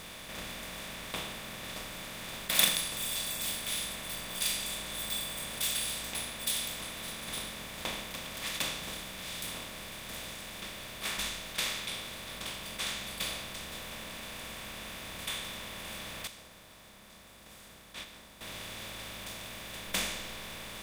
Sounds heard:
door open close, footsteps, keychain